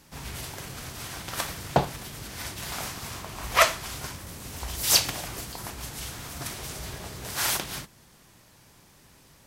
Dressing-polyester-pants
Dressing polyester pants --> soft synthetic sound